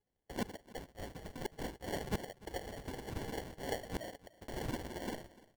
Grenouilles Ruaudin nuit 2013 3
Une colonie de grenouilles à une heure du matin, sur une mare à côté du Mans.
On entend quelques bruits de circulation dans le fond, mais les grenouilles étaient très proches.
Frogs recorded near Le Mans, France. Though we can still hear things in the background, the frogs were very close to the microphone.
swamp, France, frogs, field-recording, nature